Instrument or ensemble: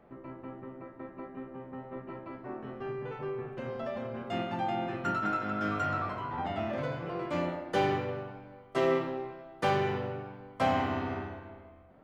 solo piano